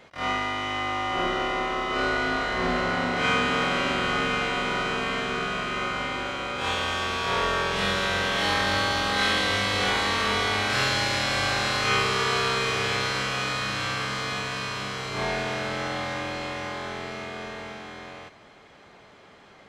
Processed Prepared Piano 2
Created in u-he's software synthesizer Zebra, recorded live to disk in Logic, processed in BIAS Peak.
abstract, metallic, prepared-piano, processed, synthesized